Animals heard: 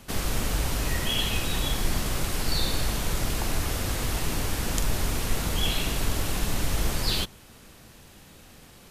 Blue-headed Vireo, Hermit Thrush